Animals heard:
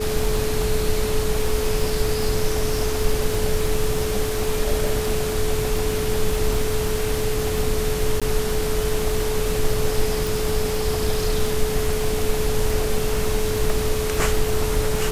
Black-throated Blue Warbler, Pine Warbler